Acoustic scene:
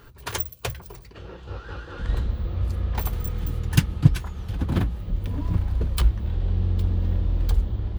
car